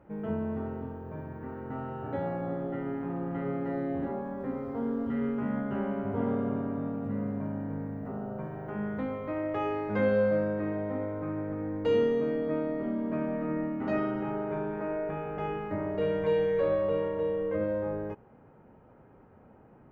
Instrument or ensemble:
solo piano